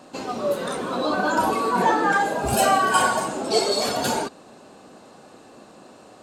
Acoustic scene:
restaurant